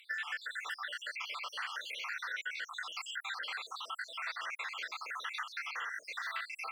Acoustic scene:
park